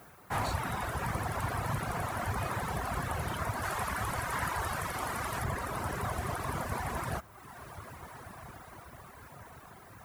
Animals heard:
Common Grackle